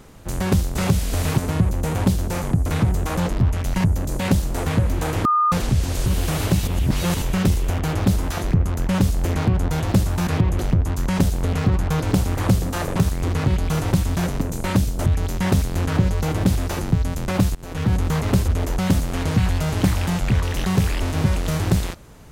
Arturia Acid Chorus Loop
Created With:
Arturia Minibrute
Arturia Drumbrute
Novation Circuit (Drums Only)
February 2019